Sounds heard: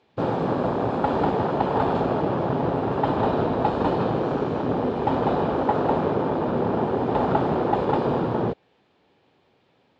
train, rail transport, vehicle